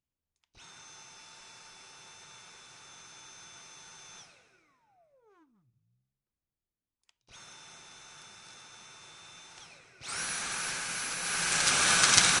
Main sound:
vacuum cleaner